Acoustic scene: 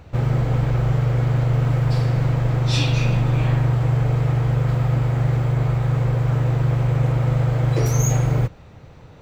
elevator